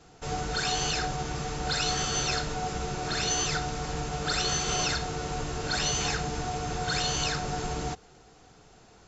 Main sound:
slide rail